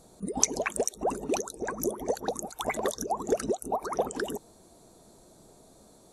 Sounds like boiling chemicals. Recorded by blowing air into water.
loop, boiling, chemistry